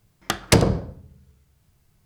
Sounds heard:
slam, door, domestic sounds and home sounds